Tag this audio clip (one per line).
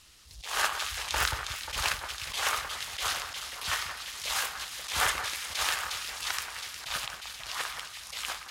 steps
walk
footsteps
walking
step
sand
gravel